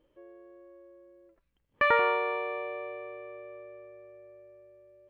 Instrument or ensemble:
electric guitar